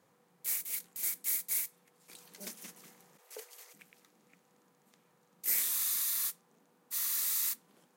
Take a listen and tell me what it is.
SFX - aerosol can spray
Close-pespective recording of an aerosol deodorant can spraying and being shaken. Various spray lengths.
Recorded for a sound design class prac using a Zoom H6 recorder with ZY capsule set to 90º.
aerosol, air, can, deodorant, spray, spray-can, spraying